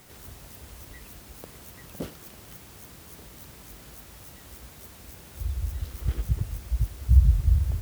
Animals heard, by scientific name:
Gomphocerus sibiricus